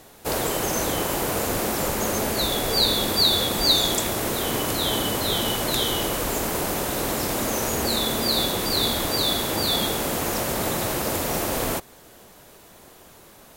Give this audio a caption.
Metsä, kevät, huhtikuu, lintuja / Forest in early spring, april, trees whispering in the wind, rustling, birds, tits, a willow tit
Alussa tiaisia lähellä (hömötiainen), sitten vähän lintuja kauempana ja pientä rapinaa. Tuuli humisee puissa.
Paikka/Place: Suomi / Finland / Vihti, Haapakylä
Aika/Date: 09.04.1976